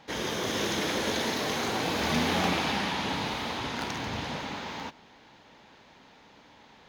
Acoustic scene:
residential area